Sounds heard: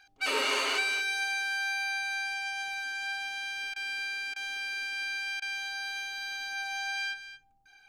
bowed string instrument, musical instrument, music